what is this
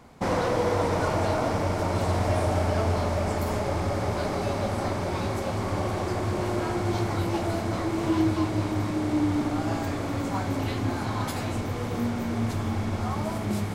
20110704-Axxx-LAT-YAT
A run sound of a forgotten consist number train which running through Kwun Tong Line. The interesting part is, this train has a very clear motor sound while running, rather than others.
Metro-Cammell, motor, motor-sound, MTR